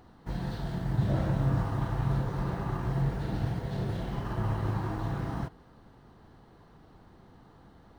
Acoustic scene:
elevator